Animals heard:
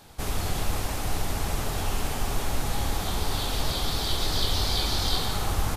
Ovenbird